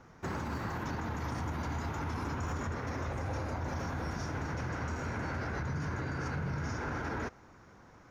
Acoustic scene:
street